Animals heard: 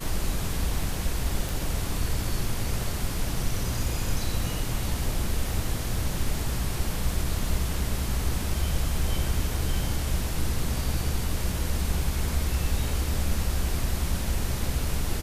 Black-throated Green Warbler, Blue Jay, Hermit Thrush, Northern Parula